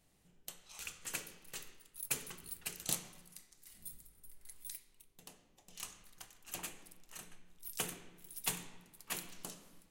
The sound of closing door in a floor hall, then locking with keys.
Recorded with Zoom H4n